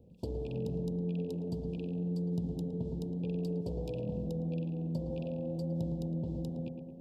improvised piece on Electribe SX1